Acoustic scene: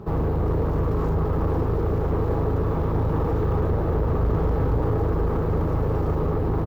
car